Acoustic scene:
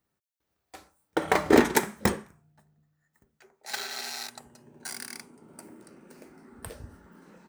kitchen